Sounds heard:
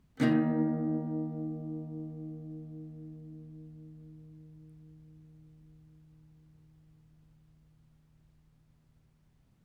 acoustic guitar, strum, guitar, plucked string instrument, musical instrument, music